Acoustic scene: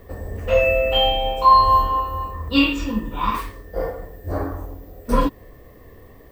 elevator